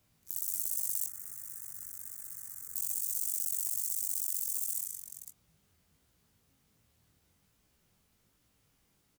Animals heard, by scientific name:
Conocephalus fuscus